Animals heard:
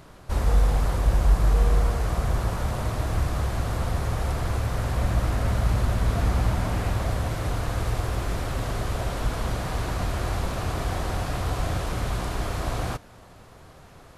Mourning Dove